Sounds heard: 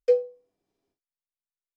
cowbell, bell